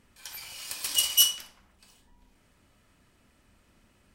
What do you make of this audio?
curtain creak
shower curtain pulled back slowly so it creaks